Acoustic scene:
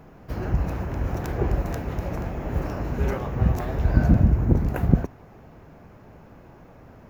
street